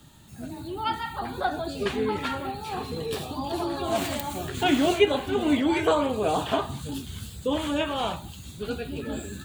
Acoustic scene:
park